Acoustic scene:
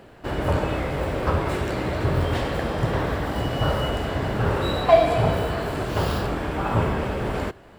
subway station